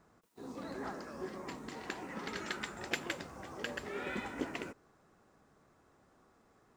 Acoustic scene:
park